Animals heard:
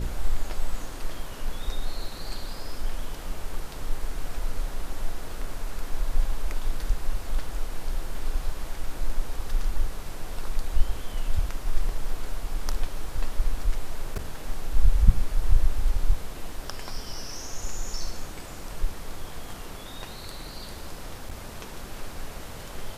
Black-throated Blue Warbler, Blackburnian Warbler, Northern Parula, Olive-sided Flycatcher